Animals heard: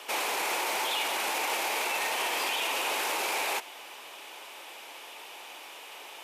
Red-eyed Vireo